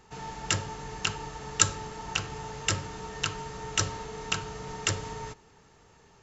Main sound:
valve